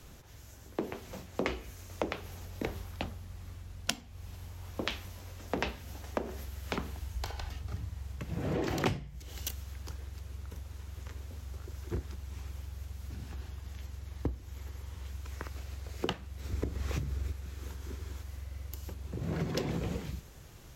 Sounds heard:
footsteps, light switch, wardrobe drawer open close